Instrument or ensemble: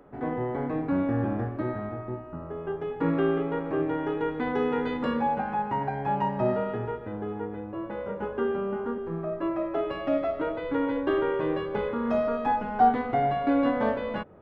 solo piano